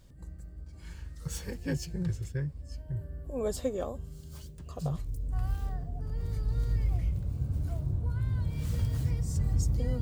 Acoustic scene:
car